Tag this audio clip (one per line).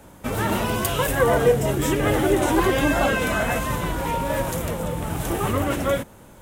multi-cultural
turkish
cultural
dutch
netherlands
binaural
moroccan
field-recording
market
multi